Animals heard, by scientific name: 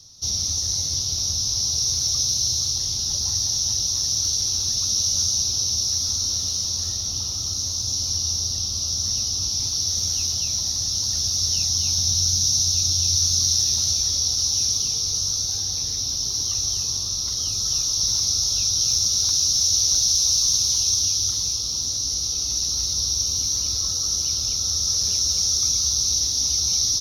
Magicicada cassini